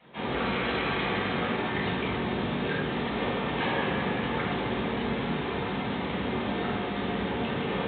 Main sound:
pump